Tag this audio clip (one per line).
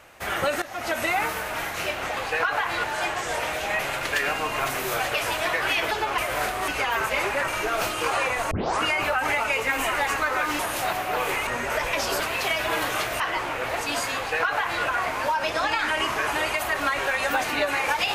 people
market
figueres